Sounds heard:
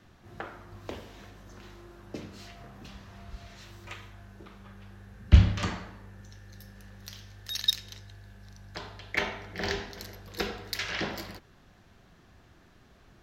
door open close, footsteps, keychain